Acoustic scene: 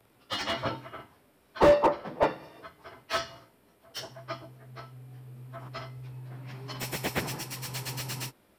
kitchen